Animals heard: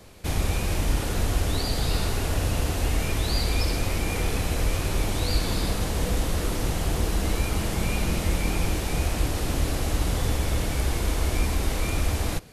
Eastern Phoebe, Tufted Titmouse